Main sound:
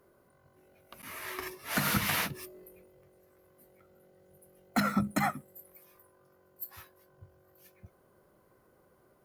cough